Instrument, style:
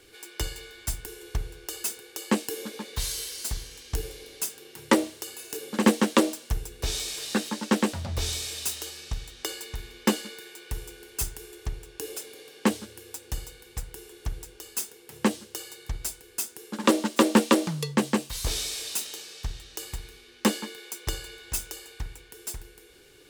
drum kit, rock